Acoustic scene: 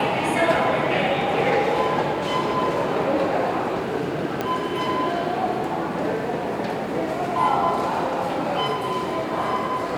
subway station